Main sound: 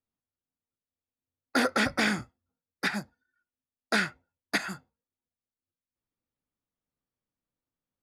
throat clearing